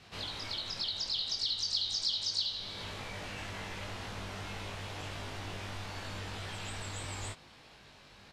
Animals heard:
Black-and-white Warbler, Ovenbird